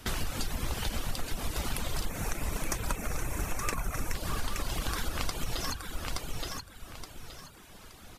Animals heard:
American Crow, Chestnut-sided Warbler